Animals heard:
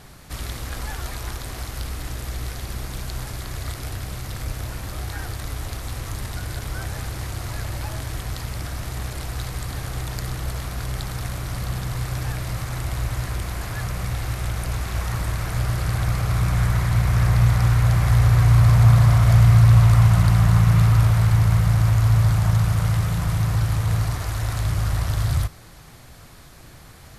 unidentified bird